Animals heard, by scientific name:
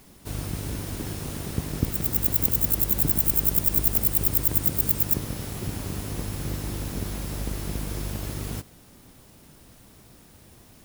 Pholidoptera stankoi